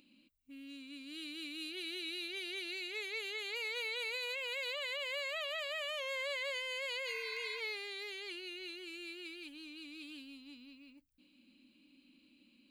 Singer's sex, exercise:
female, scales